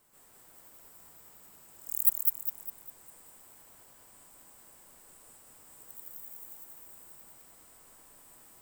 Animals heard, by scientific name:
Lluciapomaresius stalii